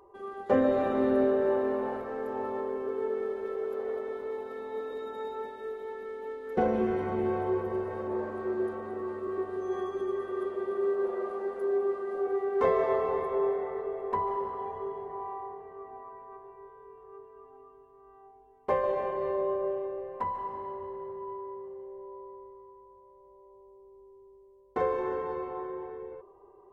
Title: Dispair
Genre: Piano, Emotional, Despair
I tried to make despair music and do minimalistic things, I'm using FL Studio with free VST & Sample Packs